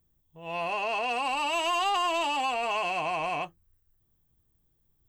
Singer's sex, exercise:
male, scales